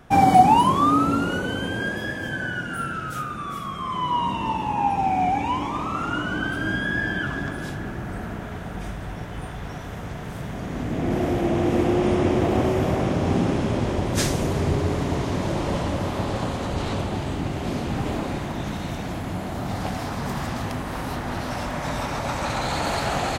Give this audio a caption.
Fire Truck Passing
This is another stereo recording of an emergency vehicle passing. This time it's a fire truck. Enjoy and download.